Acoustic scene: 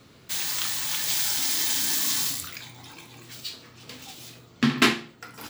restroom